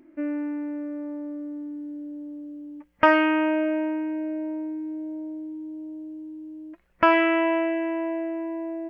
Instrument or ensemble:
electric guitar